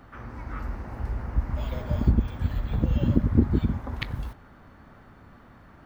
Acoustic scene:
residential area